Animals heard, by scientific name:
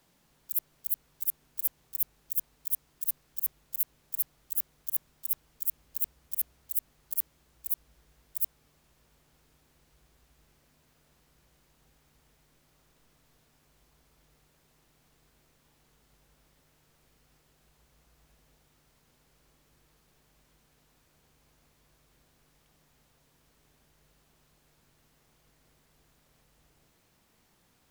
Antaxius spinibrachius